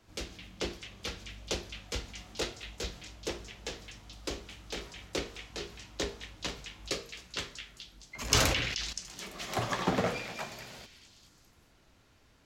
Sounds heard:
door open close, footsteps